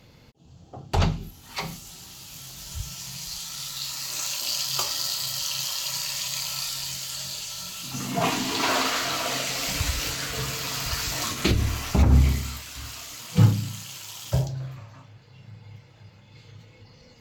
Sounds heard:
door open close, light switch, running water, toilet flushing